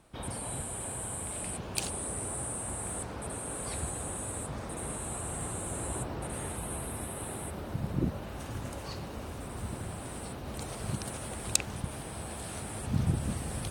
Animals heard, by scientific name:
Haemopsalta aktites